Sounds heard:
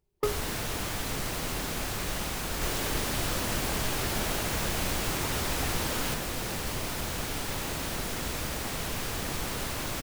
bowed string instrument, musical instrument, music